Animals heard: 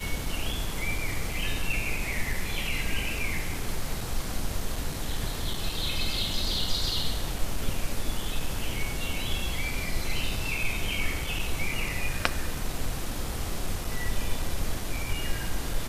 Ovenbird, Rose-breasted Grosbeak, Wood Thrush